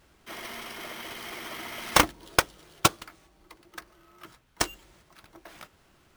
Loading a cassette to a vintage vcr (VHS) recorder. Plastic and mechanical sound